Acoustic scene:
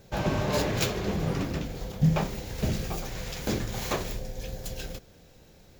elevator